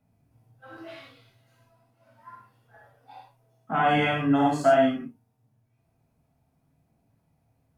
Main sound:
sigh